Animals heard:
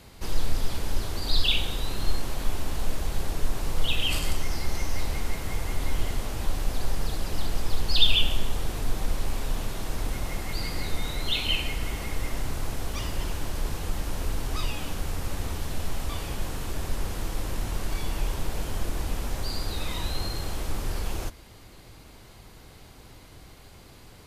Black-throated Blue Warbler, Blue-headed Vireo, Eastern Wood pewee, Ovenbird, White-breasted Nuthatch, Yellow-bellied Sapsucker